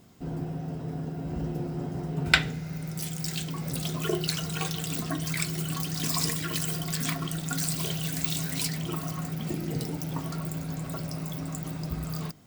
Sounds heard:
running water